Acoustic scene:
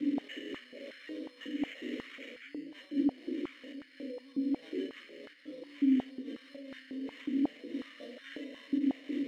crowded indoor